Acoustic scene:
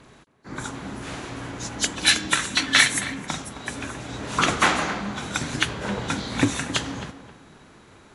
restaurant